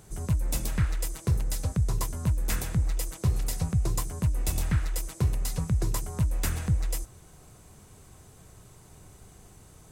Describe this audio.
Linearity Beat Part 10 by DSQT 122Bpm
This is a simple techno loop targeting mainly DJs and part of a construction pack. Use it with the other parts inside the pack to get a full structured techno track.